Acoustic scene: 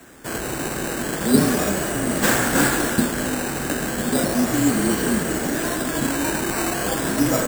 subway station